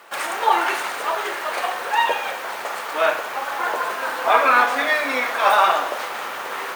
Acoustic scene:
residential area